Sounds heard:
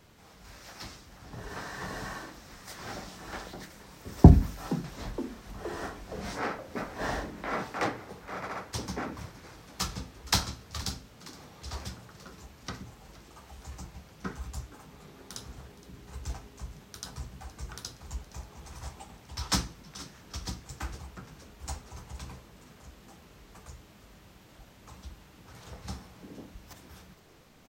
keyboard typing